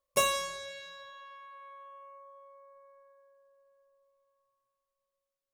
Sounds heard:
keyboard (musical), musical instrument, music